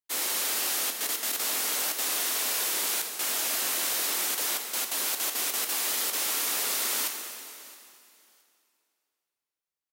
Generated white noise done in Audacity. Few muted sections simulate breakup.